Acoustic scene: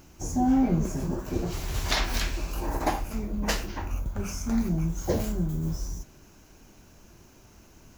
crowded indoor